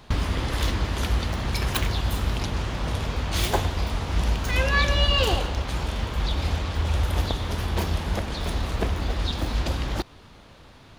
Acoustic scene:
residential area